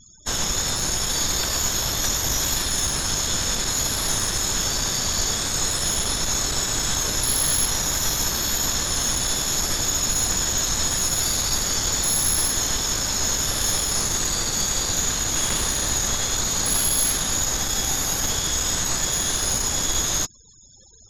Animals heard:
unidentified bird